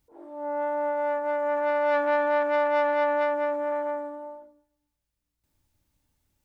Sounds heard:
brass instrument, musical instrument, music